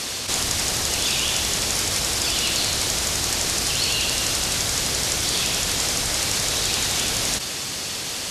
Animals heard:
Red-eyed Vireo